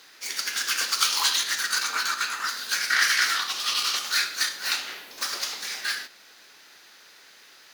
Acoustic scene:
restroom